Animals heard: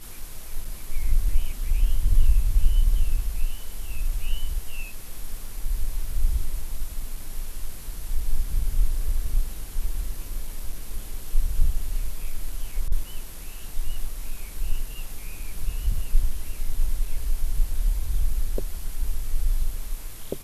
Chinese Hwamei